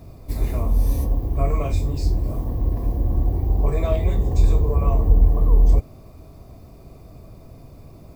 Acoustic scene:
car